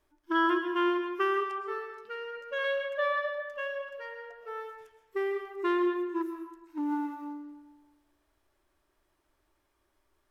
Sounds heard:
wind instrument and woodwind instrument, musical instrument, music